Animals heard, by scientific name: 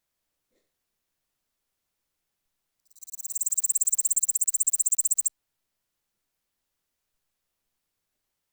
Pholidoptera littoralis